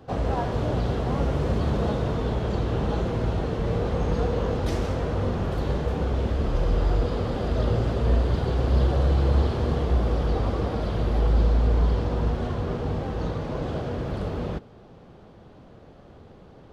Tel Aviv Israel - Street ambience during summer afternoon
Small street in the city of Tel Aviv, Israel during a summer afternoon. Some cars pass by and people talking and going about their daily life.
Recorded from 4th floor window with a Sennheisser MKE 600 on a Zoom H5.